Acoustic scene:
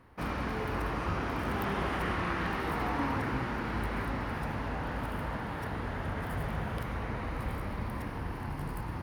street